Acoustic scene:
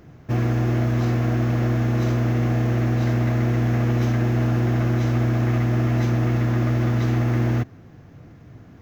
kitchen